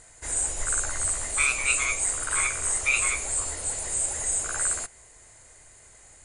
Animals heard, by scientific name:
Boana albomarginata, Phyllomedusa distincta